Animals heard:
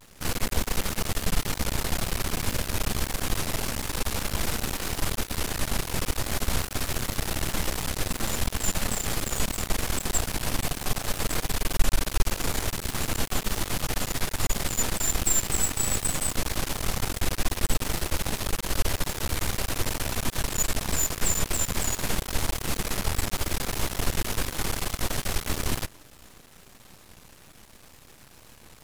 Golden-crowned Kinglet